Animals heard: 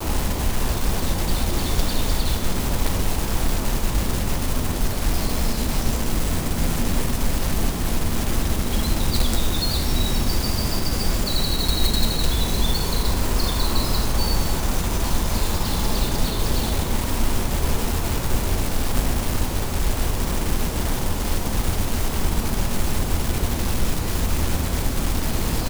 Black-throated Blue Warbler, Ovenbird, Winter Wren